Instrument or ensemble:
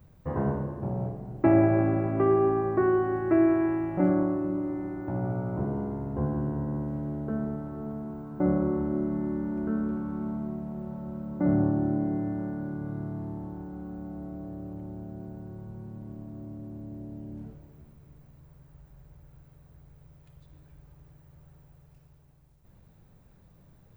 solo piano